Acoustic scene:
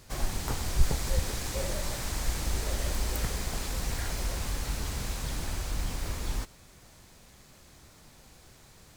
park